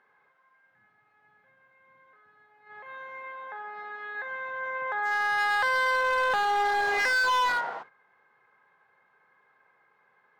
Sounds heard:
motor vehicle (road), siren, vehicle, alarm